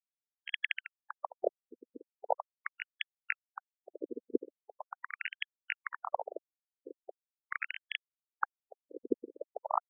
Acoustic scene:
cafe